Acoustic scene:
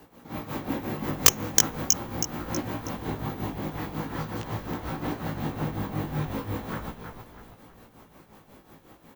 elevator